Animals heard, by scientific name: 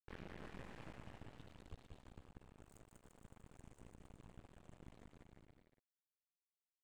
Aleeta curvicosta